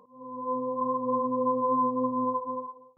This short sample presents part of recorded voice, edited in Audacity.
It's a single note – C.